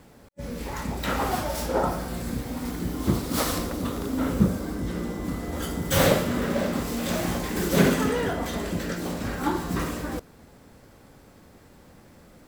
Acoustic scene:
cafe